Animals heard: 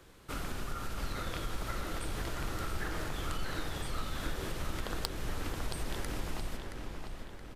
American Crow, Red-winged Blackbird